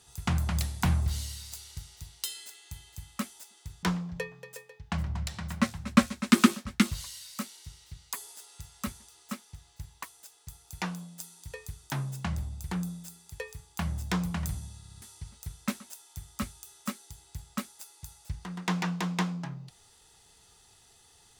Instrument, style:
drum kit, latin